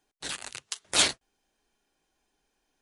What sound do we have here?
A ripping cloth or fabric
Original recording: "Cloth Rip" by Paw Sound, cc-0